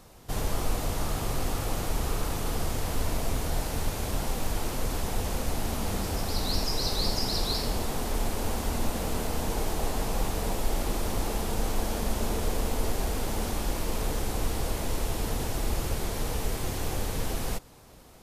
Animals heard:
Common Yellowthroat